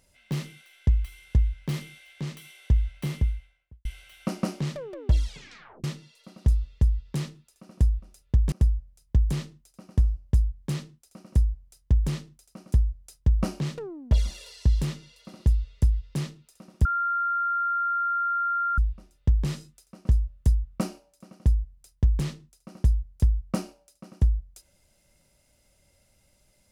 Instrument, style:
drum kit, rock